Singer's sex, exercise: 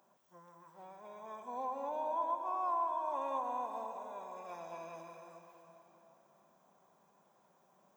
male, scales